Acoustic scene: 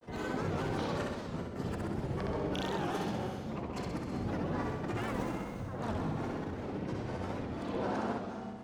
cafe